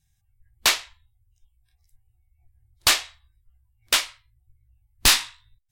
Various Belt Wipping
Used for Any harsh slapping sound or for angry intense scenes.
anger, overkill-core, loud, force, heavy, intense